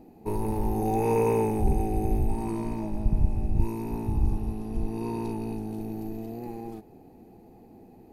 LEE RdR CT TI01 rrgrgrgrrrrrgrr
Sound collected in Leeuwarden as part of the Genetic Choir's Loop-Copy-Mutate project.